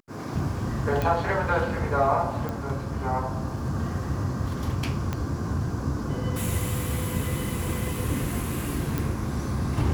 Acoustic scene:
subway